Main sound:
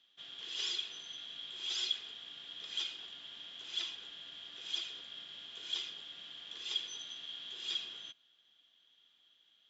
slide rail